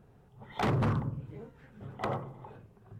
Fall microphone
microphone, noise